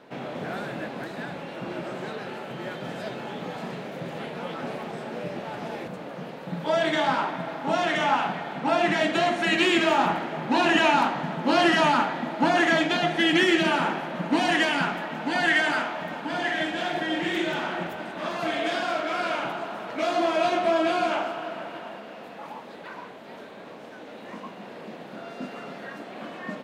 people shouting slogans against the government during a demonstration. Recorded in Seville on March 29th 2012, a day of general strike in Spain. Soundman OKM mic capsules into PCM M10 recorder
capitalism, crowd, field-recording, manifestation, people, protest, rights, slogan, spain, spanish, street, strike, worker